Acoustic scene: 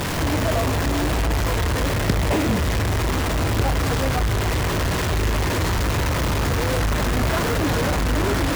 residential area